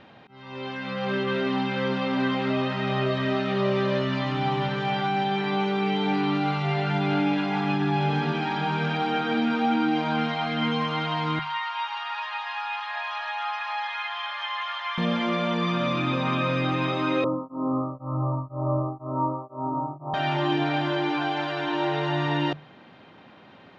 Civil Destruction 2(No FX)
beat, drumloop, melody, pad, phase, progression, sequence, strings, synth, techno, trance